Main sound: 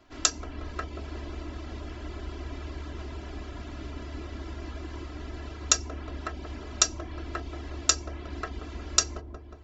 valve